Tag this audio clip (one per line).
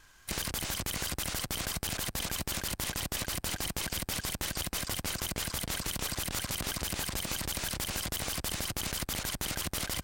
homekeyboard
from
16
lofi
sample